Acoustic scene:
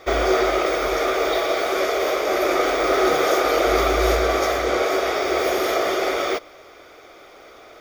bus